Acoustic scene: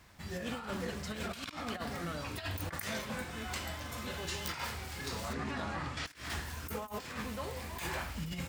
restaurant